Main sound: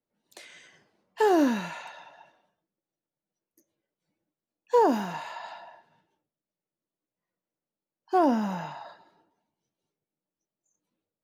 sigh